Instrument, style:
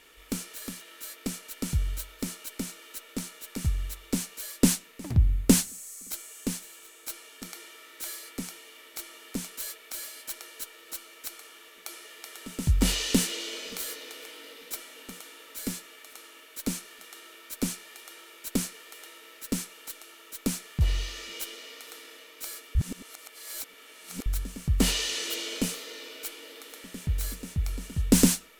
drum kit, jazz